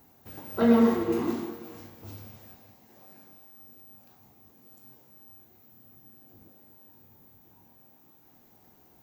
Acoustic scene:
elevator